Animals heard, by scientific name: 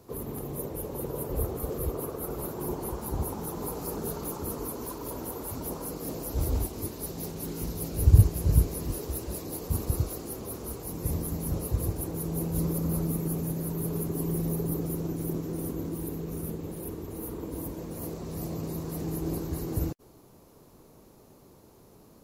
Atrapsalta encaustica